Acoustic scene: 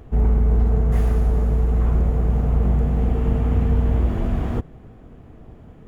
bus